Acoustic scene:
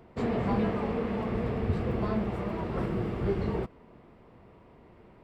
subway